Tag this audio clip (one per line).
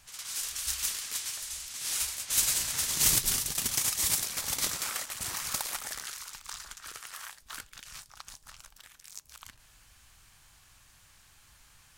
aluminium-film
metalic
noise